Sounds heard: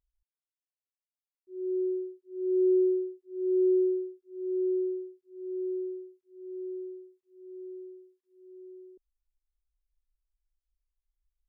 glass